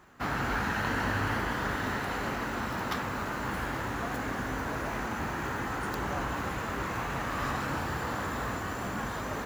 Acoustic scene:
street